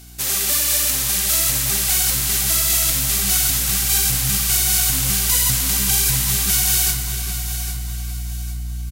Advanced Hardstyle Melody
Here is an advanced melody for you! I will be using this for my own track so remember that. Look me up and hear my stuff!
Made in Logic X with Sylenth1